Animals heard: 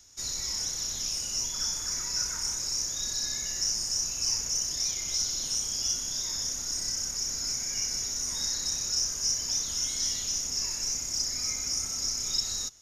Barred Forest-Falcon, Dusky-capped Greenlet, Fasciated Antshrike, Hauxwell's Thrush, Little Tinamou, Piratic Flycatcher, Thrush-like Wren